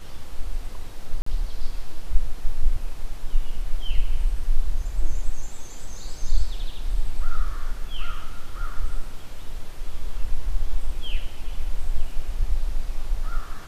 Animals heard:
American Crow, American Robin, Black-and-white Warbler, Mourning Warbler, Veery